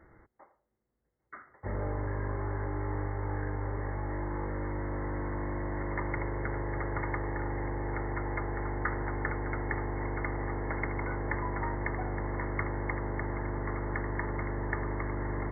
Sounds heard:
coffee machine, keyboard typing, phone ringing